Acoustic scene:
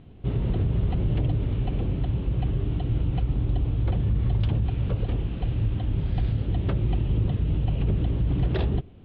car